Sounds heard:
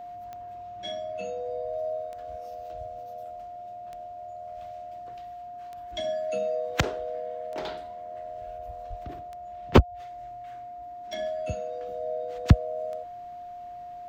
bell ringing, footsteps